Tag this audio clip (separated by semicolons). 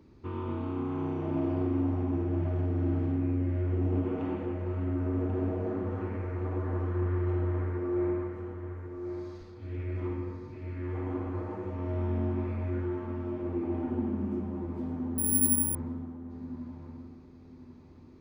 city; field-recording; lunacy